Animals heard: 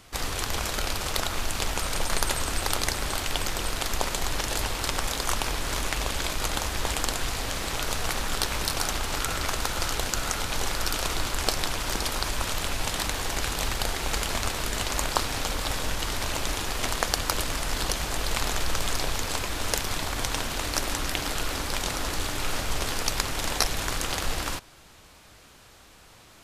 American Crow, Unknown